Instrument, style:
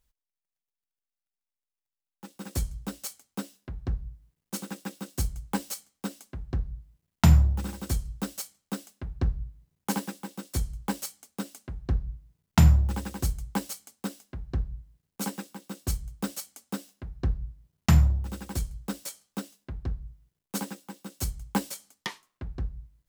drum kit, rock